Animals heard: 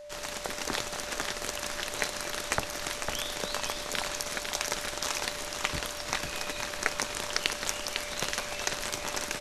Red-billed Leiothrix